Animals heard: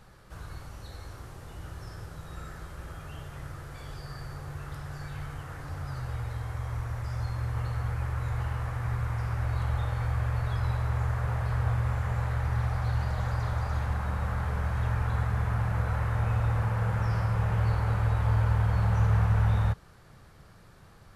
Gray Catbird, Ovenbird